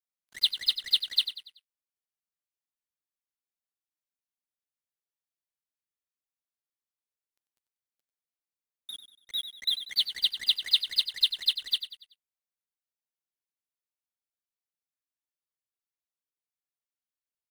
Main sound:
bird chirp